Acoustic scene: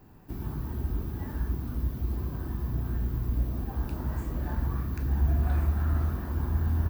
residential area